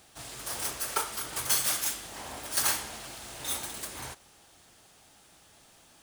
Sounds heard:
cutlery dishes, running water, vacuum cleaner